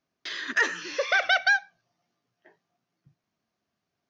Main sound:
laughter